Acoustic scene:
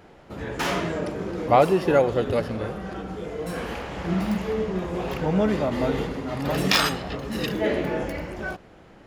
restaurant